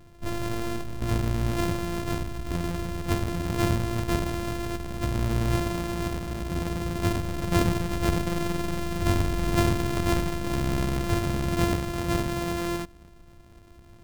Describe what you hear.
This loop has been created using the program Live Ableton 5 and someof the instruments used for the realization Usb Sonic Boom Box severalsyntesizer several and drums Vapor Synthesizer Octopus Synthesizer WiredSampler Krypt electronic drum sequencer reaktor xt2 Several syntesizer diGarageband 3